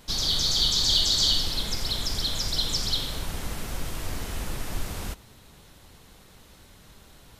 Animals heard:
Ovenbird